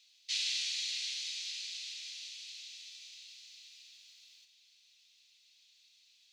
Rev Cymb 27 reverb
Reverse cymbals
Digital Zero